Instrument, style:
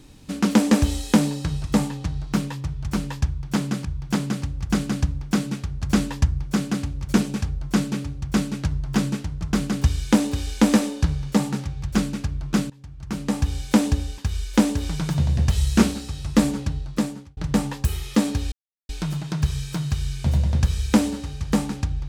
drum kit, rock